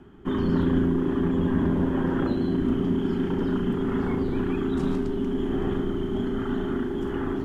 Recorded in 2011 while coming out of the Thurston Lava Tube in Volcanoes National Park on the island of Hawaii. There was an incredible phasing sound that I missed while trying to get the recorder out, but you can hear a little at the beginning.